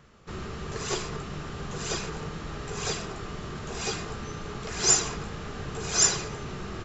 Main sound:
slide rail